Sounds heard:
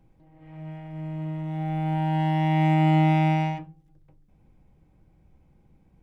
bowed string instrument, musical instrument, music